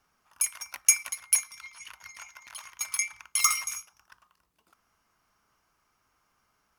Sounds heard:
cutlery dishes, keyboard typing